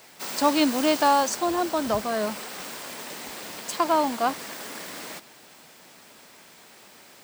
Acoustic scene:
park